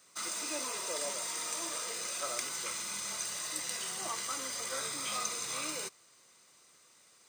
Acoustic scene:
restaurant